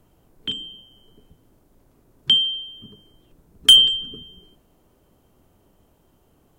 a wind chime